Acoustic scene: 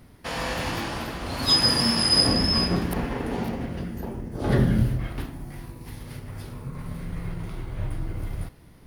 elevator